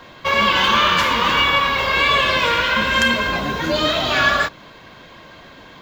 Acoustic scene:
park